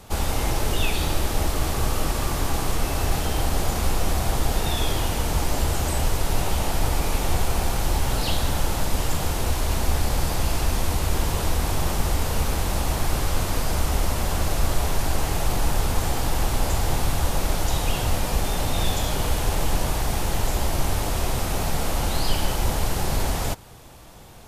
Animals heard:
Blue Jay, Hermit Thrush, Red-eyed Vireo